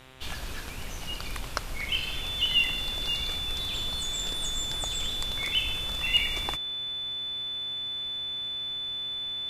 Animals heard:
American Robin, Black-capped Chickadee, Blackburnian Warbler, Red-eyed Vireo